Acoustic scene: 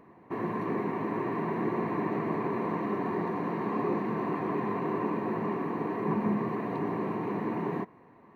car